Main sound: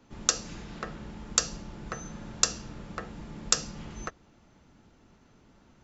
valve